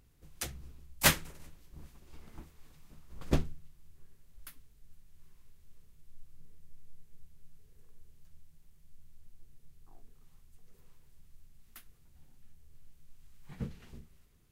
Packing a suitcase with clothes off hangers. Fast and angry. Stereo binaural recording.
stereo, angry, furious, suitcase, foley, hangers, hanger, packing, clothes, pack, binaural